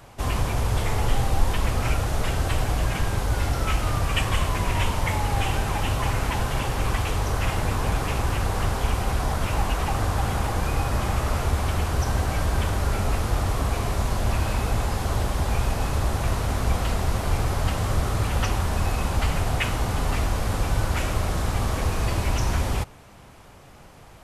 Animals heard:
Common Grackle, unidentified bird